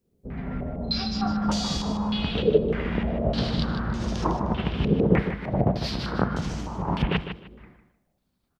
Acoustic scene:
bus